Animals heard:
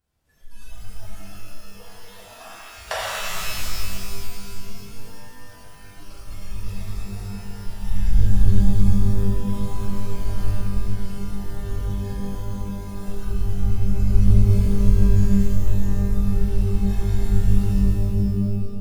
Black-and-white Warbler